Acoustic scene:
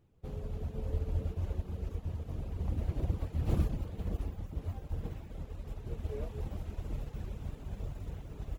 bus